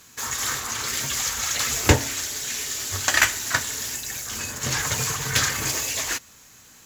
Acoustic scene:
kitchen